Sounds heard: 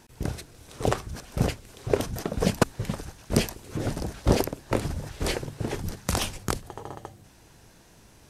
walk and footsteps